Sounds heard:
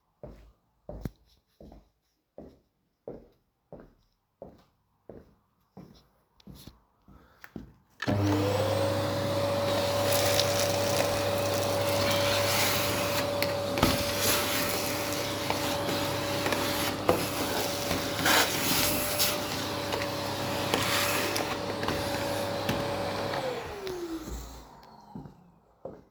footsteps, vacuum cleaner